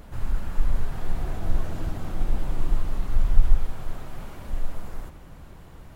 Out on the patio recording with a laptop and USB microphone. I placed the microphone up on top of the terrace this time to get sound from outside the privacy fence.
atmosphere, field-recording, outdoor, patio